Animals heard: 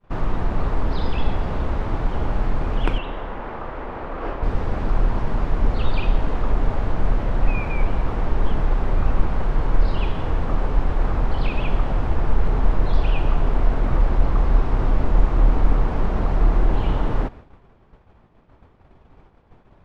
Blue Jay, Red-eyed Vireo